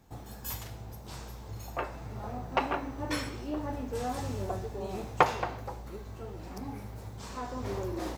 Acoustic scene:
restaurant